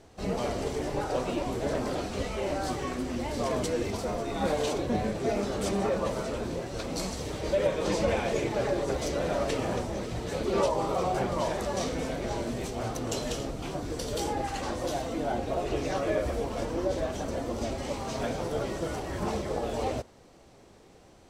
There are more flea markets in Budapest. This sounds made from me in the flea markets of city-park, its name is Pecsa.